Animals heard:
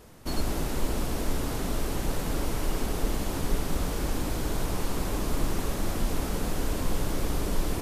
Winter Wren